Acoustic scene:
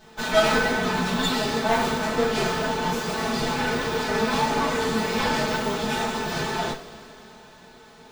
cafe